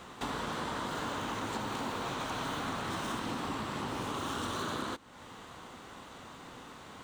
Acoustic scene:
street